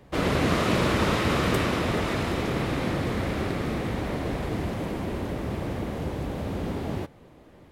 Location Windy Forest
some wind i recorded in a local woods. the trees were bare.